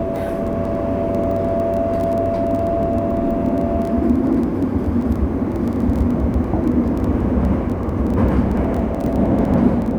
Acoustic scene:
subway